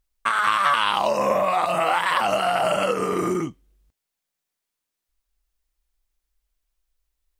Misc Zombie
creepy, ghost, horror, monster, scary, spooky, undead, yelling, zombie